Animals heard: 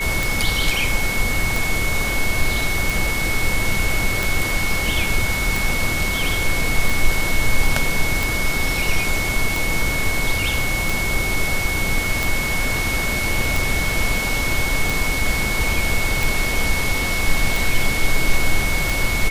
Red-eyed Vireo